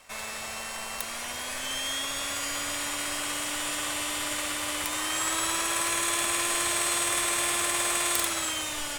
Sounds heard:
domestic sounds and home sounds